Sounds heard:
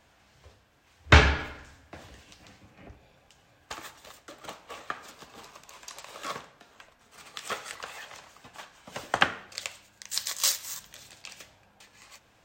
footsteps, wardrobe drawer open close